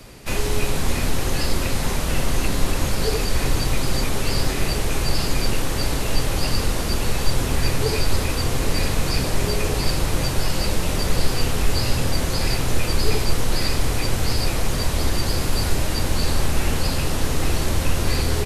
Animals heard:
Andean Motmot